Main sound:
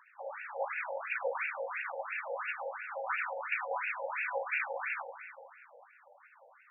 slide rail